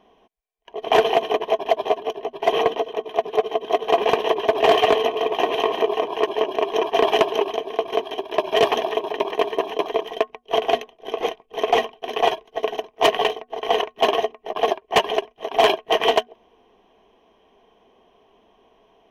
A contact microphone recording spoons jangling.